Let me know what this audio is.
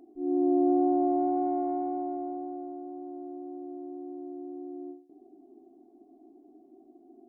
minimoog vibrating F-4
Short vibrating Minimoog pad
pad, slowly-vibrating, minimoog, synth, electronic, moog, short, synthetizer, short-pad, vibrato